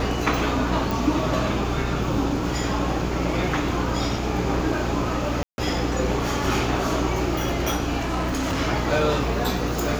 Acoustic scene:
restaurant